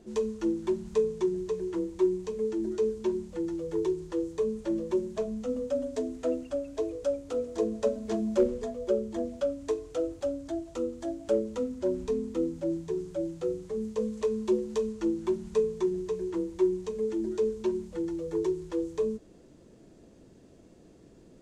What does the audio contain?
bali xylophone
Two men playing xylophone. One 20 second sample is looped 5 times (or so), but it sounds good.
instrumental, music, traditional